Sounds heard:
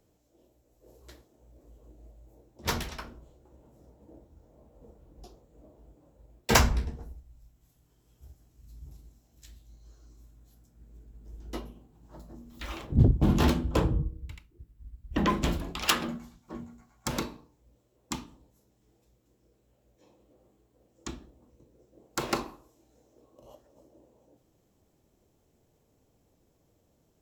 door open close, footsteps, light switch